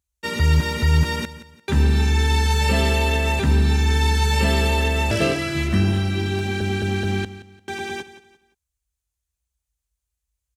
Bend Right (140 bpm)
Tape music, created in early 2011